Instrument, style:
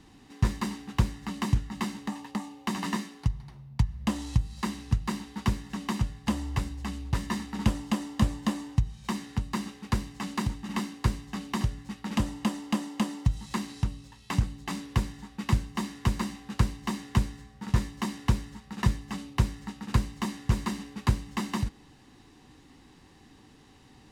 drum kit, jazz